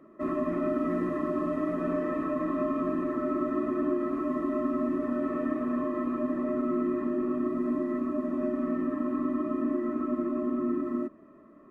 eerie sound
Eerie long evolving pad.
After all this transformations, it still has something "industrial" in it...
eerie, drone, industrial, long, evolving